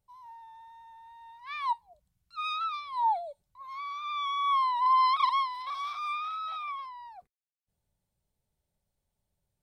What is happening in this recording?
Making squeaky noise with my throat. Recorded on (stationary) MiniDisk. Microphone: Dynamic Ramsa WM-V001E. No Reverb.